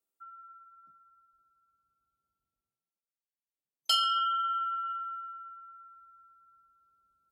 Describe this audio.
Ship Bell - From 1936
Sound of authentic ship bell from 1936. Rocord with H1 ZOOM with a little bit editing.
1936, Antique, authentic, Bell, Boat, design, effect, game, old, past, recording, Ring, Ringing, sails, sfx, Ship, sound, sound-design, sounddesign, sound-effect, soundeffect, water